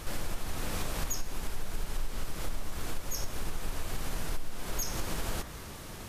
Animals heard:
Red Squirrel